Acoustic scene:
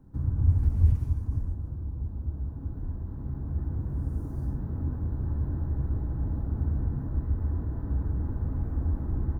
car